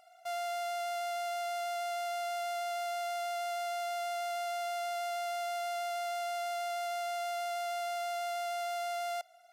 Transistor Organ Violin - F5
Sample of an old combo organ set to its "Violin" setting.
Recorded with a DI-Box and a RME Babyface using Cubase.
Have fun!